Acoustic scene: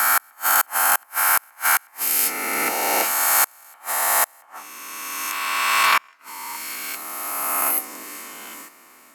kitchen